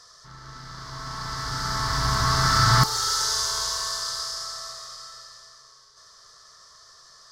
rise-crash
i designed these in renoise stacking various of my samples and synths presets, then bouncing processing until it sound right for my use
appear, build, sound-design, swell, up, white